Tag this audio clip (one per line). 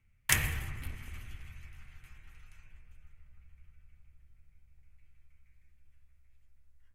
percussive
smack